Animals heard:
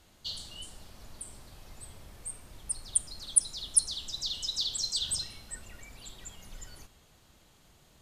Ovenbird, Scarlet Tanager, Swainson's Thrush, Unknown Mammal